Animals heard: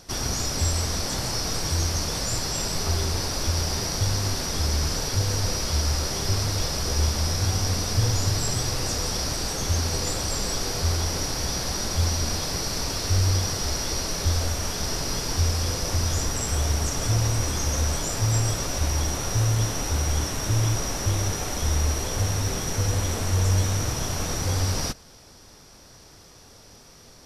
Andean Emerald